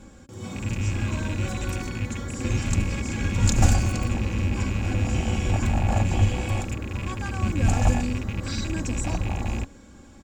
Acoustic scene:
car